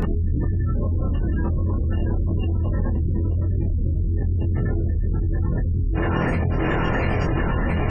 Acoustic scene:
car